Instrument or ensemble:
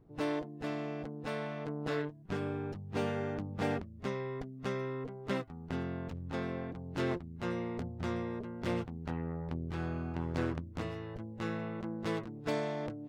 acoustic guitar